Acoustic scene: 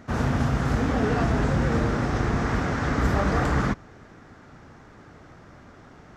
street